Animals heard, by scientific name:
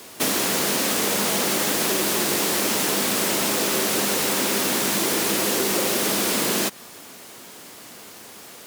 Chorthippus biguttulus